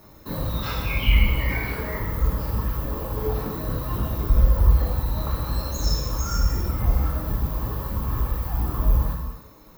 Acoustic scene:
park